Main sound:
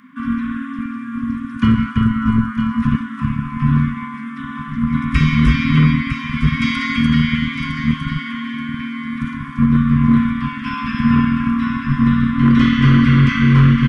piano